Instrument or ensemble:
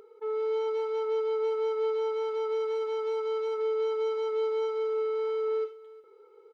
baroque tenor recorder